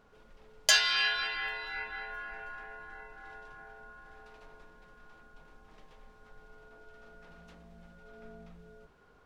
A metal bar on a string.